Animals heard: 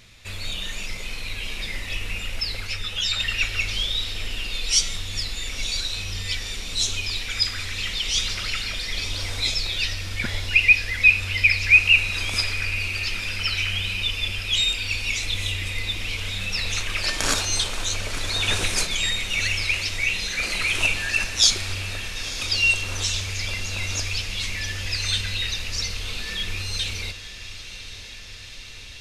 Apapane, Hawaii Amakihi, Hawaii Creeper, Iiwi, Omao, Red-billed Leiothrix, Warbling White-eye